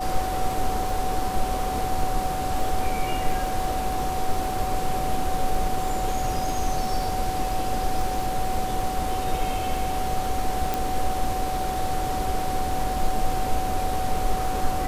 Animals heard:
Brown Creeper, Wood Thrush